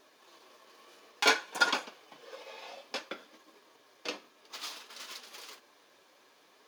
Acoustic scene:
kitchen